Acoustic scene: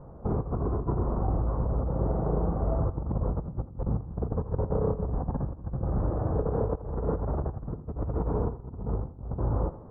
street